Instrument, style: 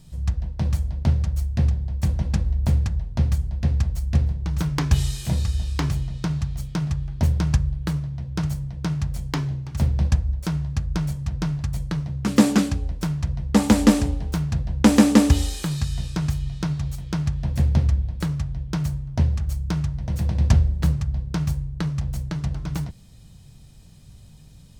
drum kit, jazz